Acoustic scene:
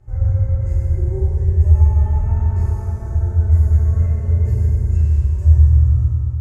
car